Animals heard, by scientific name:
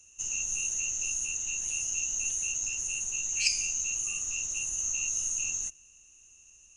Dendropsophus minutus